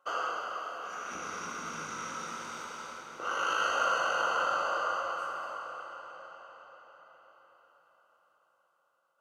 Ominous Heavy Breathing
Imagine a large creature at rest, you've suddenly walked into its cave and you hear this, OH NO!
Anyway, use it for whatever you feel like :)
(Unmastered)
Animal, Beast, Breathing, Dragon, Heavy, Large, Rest